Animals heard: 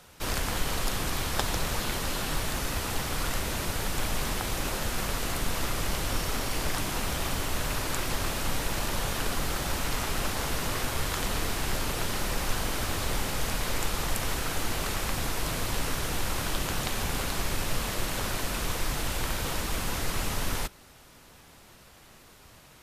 Black-throated Green Warbler, Ovenbird